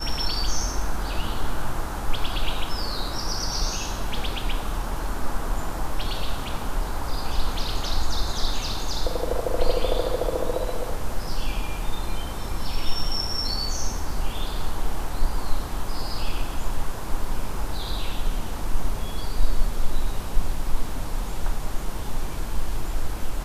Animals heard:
Black-throated Blue Warbler, Black-throated Green Warbler, Eastern Wood pewee, Hermit Thrush, Ovenbird, Pileated Woodpecker, Red-eyed Vireo, Wood Thrush